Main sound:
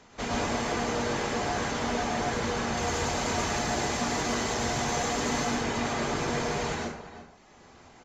fan